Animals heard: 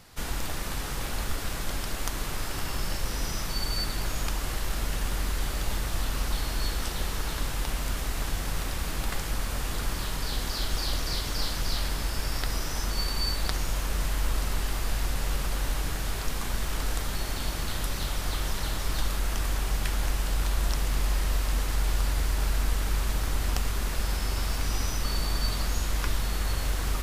Black-throated Green Warbler, Ovenbird